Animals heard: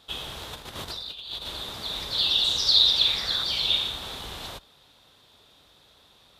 Ovenbird, Red-eyed Vireo